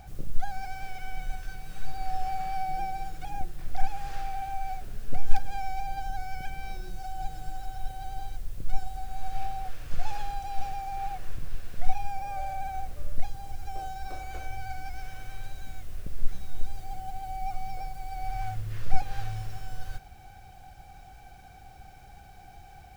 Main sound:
mosquito